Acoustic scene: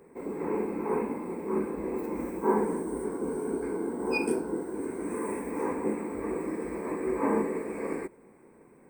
elevator